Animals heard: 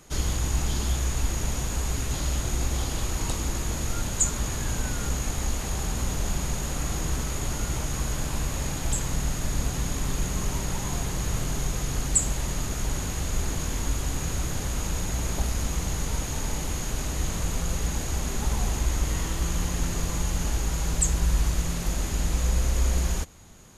Rufous-capped Warbler